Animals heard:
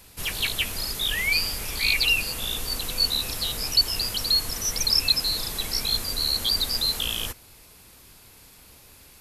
Chinese Hwamei, Eurasian Skylark